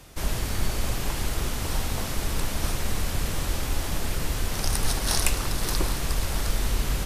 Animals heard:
Black-throated Green Warbler